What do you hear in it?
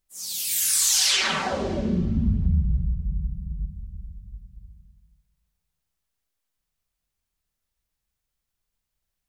swish/whoosh
Noise whoosh sound made in Serum with external FX added
air, attack, booster, plane, swash